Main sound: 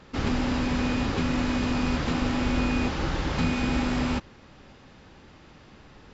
slide rail